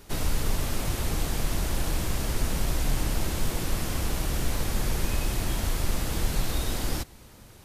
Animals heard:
Hermit Thrush, Winter Wren